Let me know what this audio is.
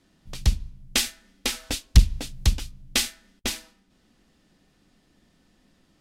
4/4 beat 120bpm
120bpm, 4, beat, drum, drum-loop, drums, loop, rhythm, rhythmic